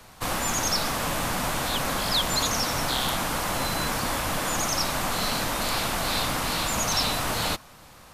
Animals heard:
Fox Sparrow, Mountain Chickadee, Steller's Jay